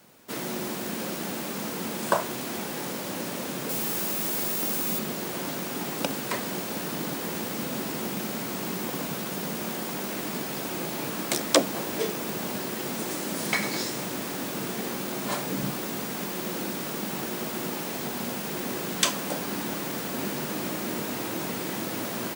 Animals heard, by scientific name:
Chorthippus mollis